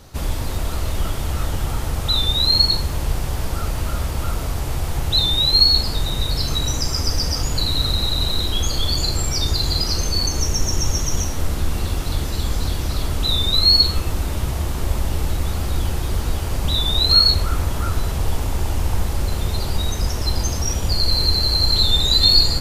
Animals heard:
American Crow, Eastern Wood pewee, Ovenbird, Veery, Winter Wren